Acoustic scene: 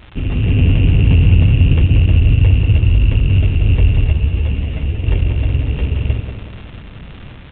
car